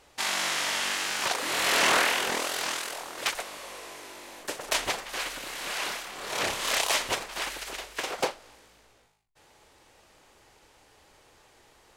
twistedwooshes-plastic1
Abstract wooshes made from sound of stepping onto plastic bottle. Heavily processed in HourGlass.
abstract, crazy, FX, glitch, mind-bend, processed, whoosh